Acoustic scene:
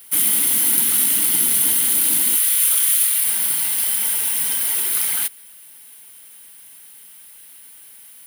restroom